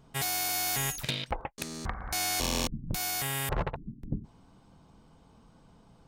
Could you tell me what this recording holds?
Abstract Percussion Loops made from field recorded found sounds